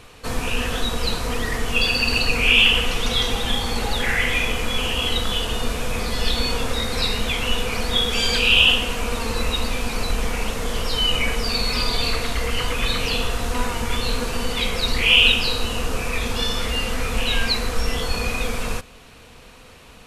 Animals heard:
Apapane, Hawaii Amakihi, Iiwi